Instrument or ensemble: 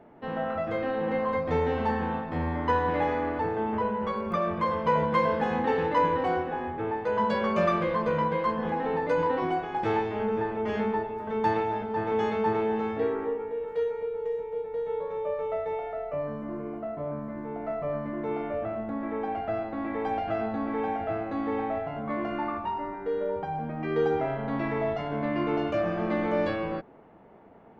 solo piano